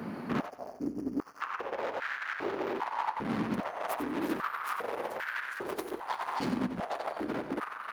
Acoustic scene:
residential area